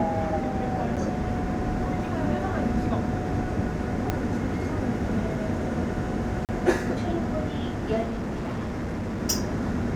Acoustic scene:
subway